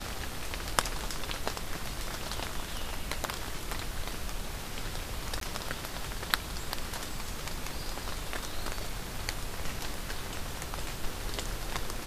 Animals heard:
Eastern Wood pewee, Veery